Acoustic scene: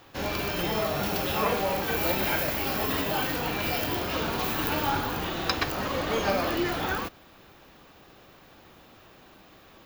restaurant